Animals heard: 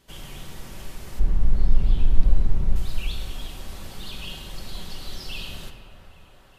Ovenbird, Red-eyed Vireo